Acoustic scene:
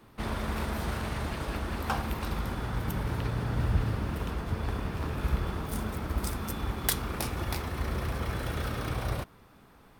residential area